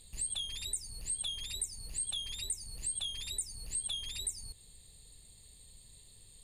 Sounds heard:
bird, wild animals, animal